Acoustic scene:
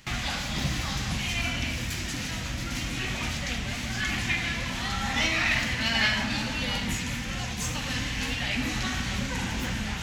crowded indoor